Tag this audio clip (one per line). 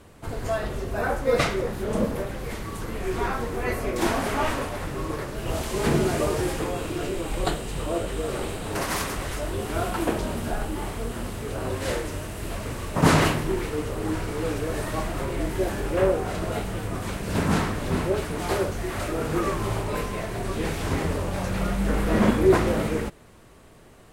talking
people
chatting
market
buying